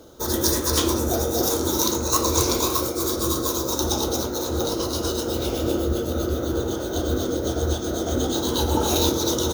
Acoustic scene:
restroom